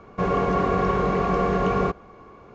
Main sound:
pump